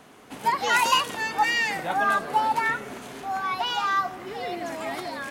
Recording a small playground with children and their parents in an autumn afternoon in Gandia Spain